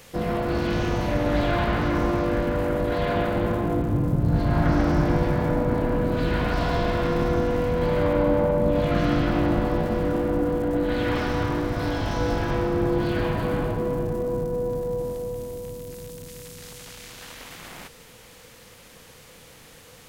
Phased Harmonics, background noise
Lots of background noise giving way to swirling mid-tones drowned in reverb. These fade into noise again at the conclusion. This sound was generated by heavily processing various Pandora PX-5 effects when played through an Epiphone Les Paul Custom and recorded directly into an Audigy 2ZS.
noise, phasing